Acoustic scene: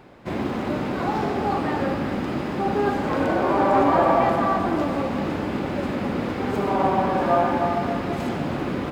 subway station